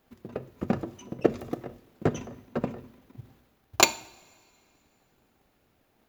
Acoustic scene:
kitchen